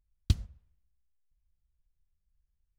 BNE KICK 001
This is a hybrid real/sampled kick based on a Pro Tools studio recording of a drum kit and a popular drum machine sample. The real kicks in this sample pack are Taye, Yamaha, DW and Pearl whilst the samples come from many different sources. These "BNE" kicks were an attempt to produce an all-purpose heavy rock kick sound. They contain a partial from a well-known kick sample, itself a combination of two Alesis D4 presets.
alesis, d4, drum, hybrid, kick, real, rock, sample, studio